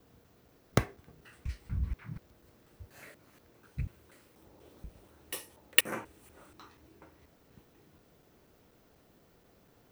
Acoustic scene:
restroom